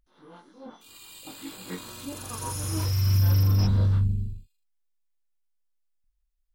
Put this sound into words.
radio shudders20x
grm-tools, radio, shudder, sound-effect